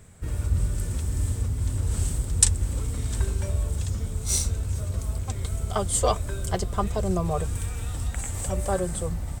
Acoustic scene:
car